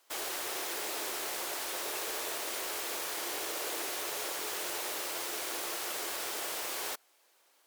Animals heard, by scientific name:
Chorthippus brunneus